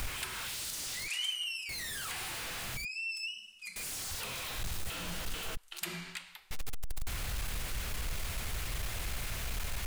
Opening and closing a door